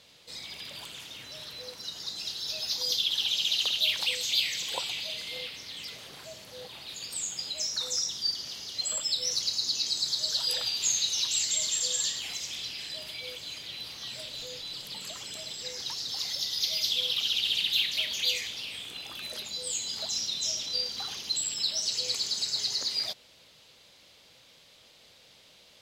recorded at the river near my living place, you can hear some birds like a cuckoo etc. recorded with ZOOM H4n Digital Recorder, using the internal XY-Microphones